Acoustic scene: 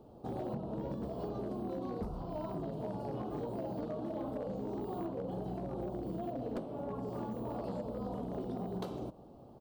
crowded indoor